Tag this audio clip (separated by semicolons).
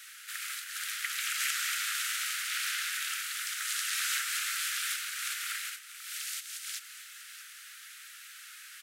beach; water; waves; summer; seaside; sea; field-recording